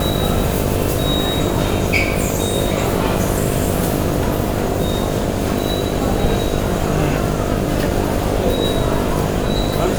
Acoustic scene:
subway station